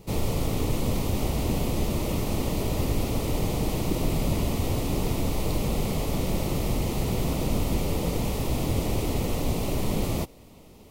A mix of one of my rain field recordings and some white noise.